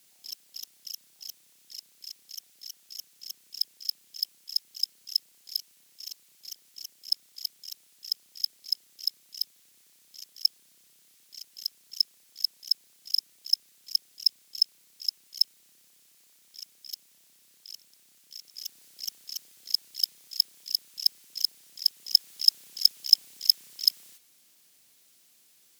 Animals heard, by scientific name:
Gryllus campestris